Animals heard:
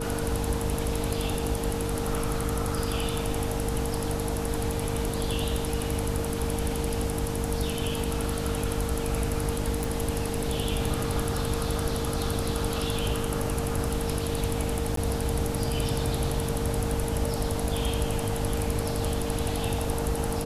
Canada Goose, Ovenbird, Red-eyed Vireo